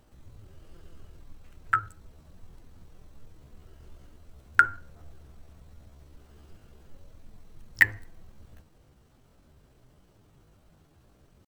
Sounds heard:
raindrop, drip, rain, water, liquid